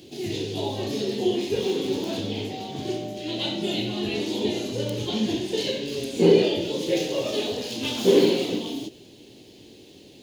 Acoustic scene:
cafe